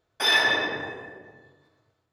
A short and clear glass breaking sound that nearly makes a note.